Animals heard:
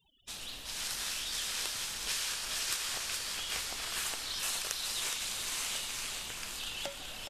Mourning Warbler, Red-eyed Vireo